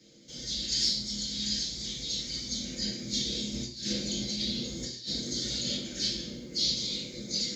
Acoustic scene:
park